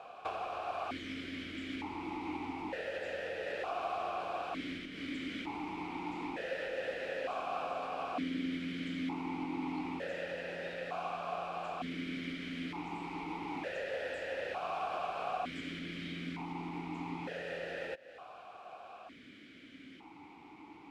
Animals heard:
Rufous-capped Warbler